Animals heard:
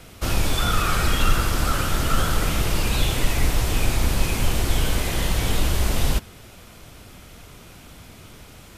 American Crow